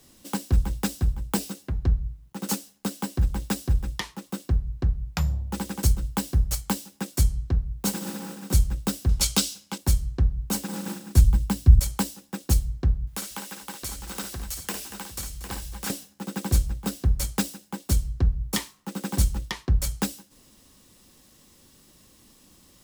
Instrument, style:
drum kit, rock